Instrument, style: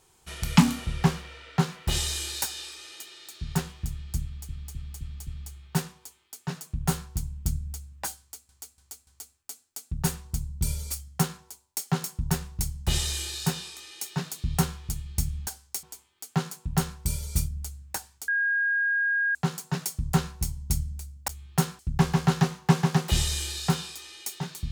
drum kit, rock